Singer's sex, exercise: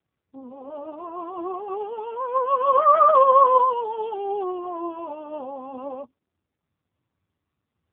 female, scales